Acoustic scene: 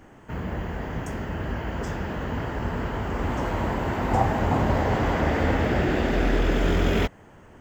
street